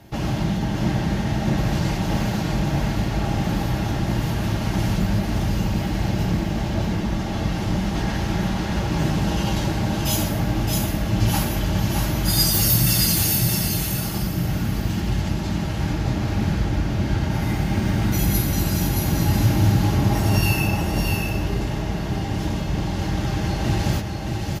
A freight train passing a railroad crossing on a local highway. Whistle and crossing gate sounds can be heard, too.